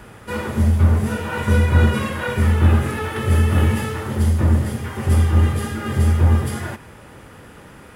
band biye
I recorded an wedding processing band party sound in my mobile in kolkata.